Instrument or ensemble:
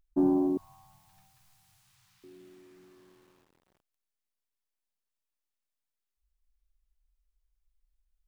timpani